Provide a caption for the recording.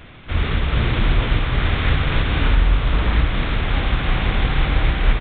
Euston - Bus Terminal
soundscape, atmosphere